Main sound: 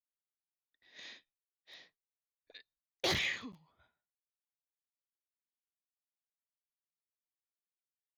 sneeze